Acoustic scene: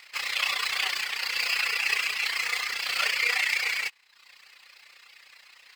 subway station